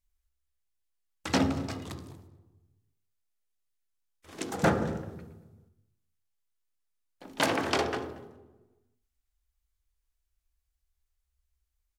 Wood impacts
wood, impact, impacts, hit, wooden